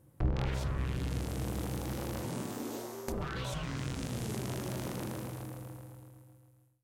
FCB NyolcnutSFX 01
detritus, fx, long, sound-design, sounddesign, soundeffect